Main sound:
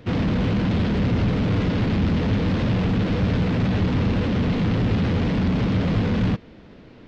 airplane